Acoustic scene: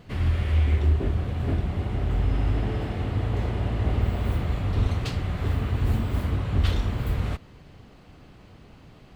bus